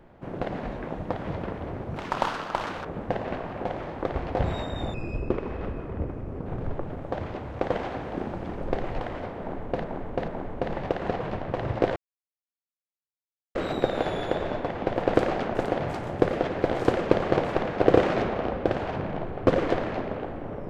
New Years Eve Oslo 2008:9
Fireworks "New Years Eve" Silence 4.33
2009, a, eve, h4, made, new, recorder, recording, year, zoom